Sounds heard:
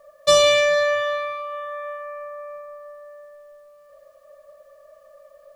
keyboard (musical), musical instrument, music